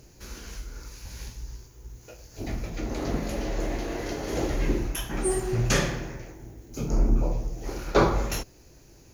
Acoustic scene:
elevator